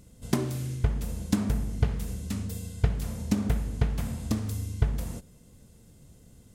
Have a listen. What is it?
Jazz-Drum-Beat-120-BPM